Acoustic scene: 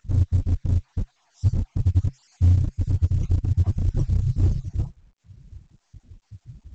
car